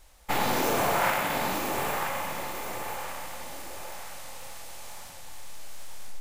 small room for interpretation
I used Ableton's:
- Grain Delay (Spray: 80ms, Frequ: 43 Hz, rndPitch: 3.19, Fdb: 65, Wet: 70%)
- Compressor with very slow Release as kind of an Amp-Follower
- Carefully adjusted Gate with 111ms Release
- very short SimpleDelay
- Overdrive
- Short Reverb
Original Sample:
atmo, continuum-1, drive, electronic, overdrive, percussive